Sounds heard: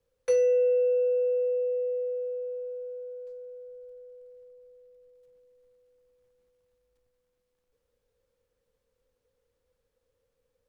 mallet percussion, percussion, musical instrument, music